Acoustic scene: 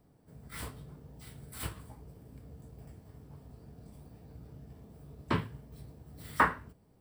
kitchen